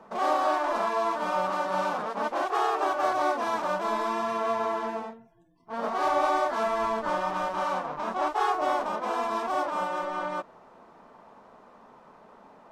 Hunting horn players recorded at a dog and hunting festival in La Chatre (France)
berry, france, horn, hunting, tradition